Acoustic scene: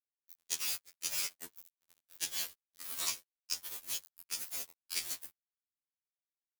kitchen